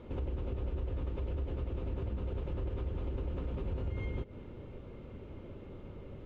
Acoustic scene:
bus